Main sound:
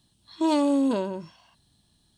sigh